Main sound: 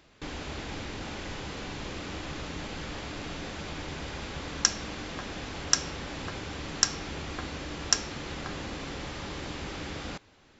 valve